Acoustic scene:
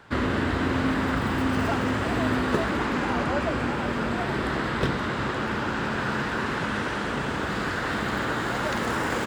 street